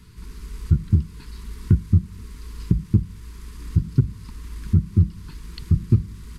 efecto vocal creado con la garganta cambiando el pitch